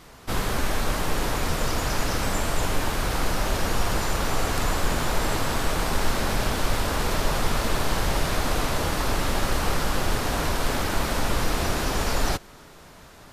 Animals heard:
Golden-crowned Kinglet, Unknown